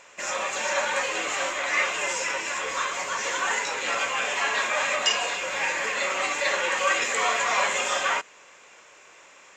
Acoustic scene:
crowded indoor